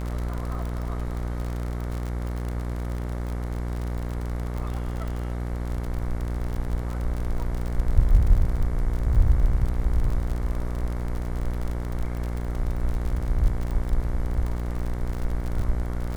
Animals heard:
Canada Goose, Red-bellied Woodpecker, Red-winged Blackbird